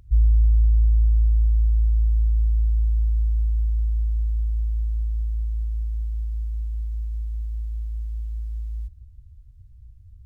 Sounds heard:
piano, keyboard (musical), musical instrument, music